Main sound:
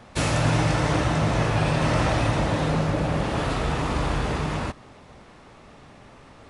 truck